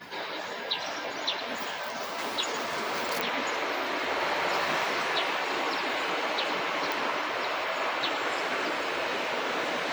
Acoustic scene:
park